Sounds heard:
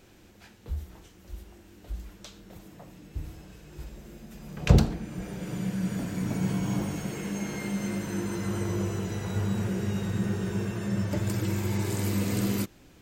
door open close, footsteps, running water